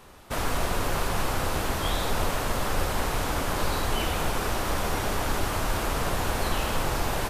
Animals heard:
Blue-headed Vireo